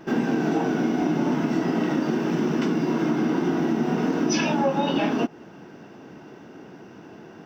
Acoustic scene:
subway